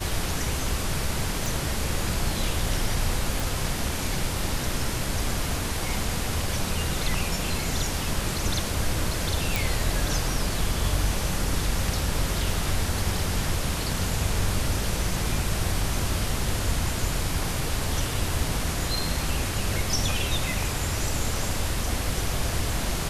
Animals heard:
Buff-throated Saltator, Long-tailed Manakin, Yellow-crowned Euphonia